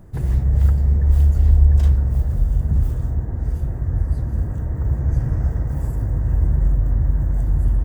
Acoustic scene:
car